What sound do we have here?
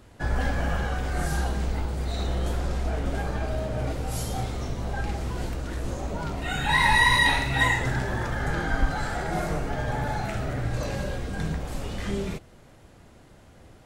Recorded in Bangkok, Chiang Mai, KaPhangan, Thathon, Mae Salong ... with a microphone on minidisc